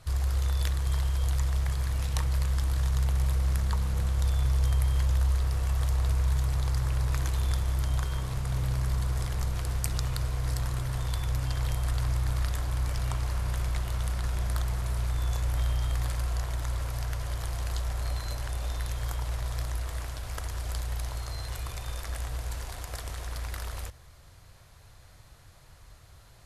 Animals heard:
Black-capped Chickadee